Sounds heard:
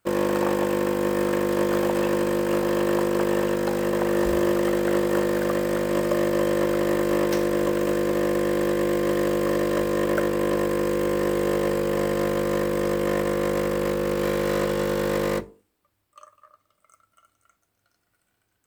coffee machine